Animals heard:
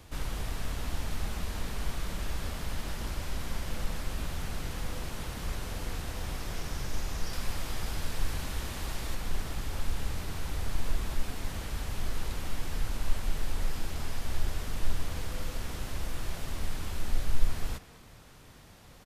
Northern Parula